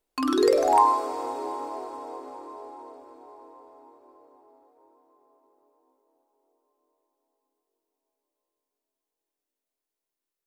Intended particularly for RPG games with medieval themes.
You might also want to use it for contests when someone picks the correct answer or gets some achievement, or the correct answer is revealed.
I thank GAMEDRIX for the marimba pack.